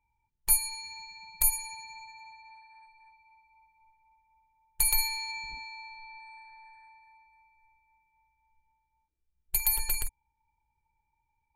Service Bell ringing (Angry)
Forceful/angry attack banging on a standard desk/hotel service bell.
Recorded on Zoom H4.
angry, bell, chime, customer, ding, force, hotel, ring, serve